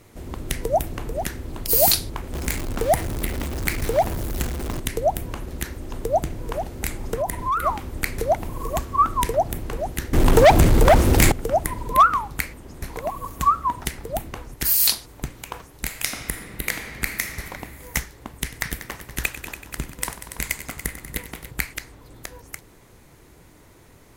SonicPostcard WB Felix
Here's the SonicPostcard from Felix, all sounds recorded and composition made by Felix from Wispelbergschool Ghent Belgium
belgium, cityrings, ghetn, sonicpostcards, wispelberg